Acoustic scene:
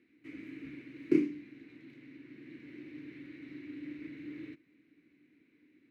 elevator